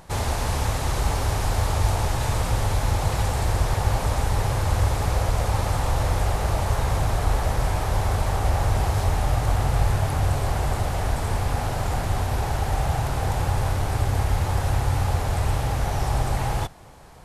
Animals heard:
Gray Catbird